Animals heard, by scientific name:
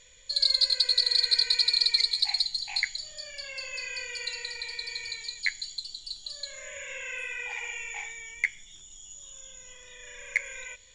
Boana raniceps, Dendropsophus nanus, Physalaemus albonotatus, Pithecopus azureus